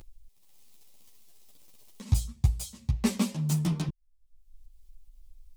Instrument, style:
drum kit, funk